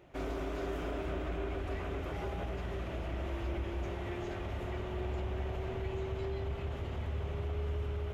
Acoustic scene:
bus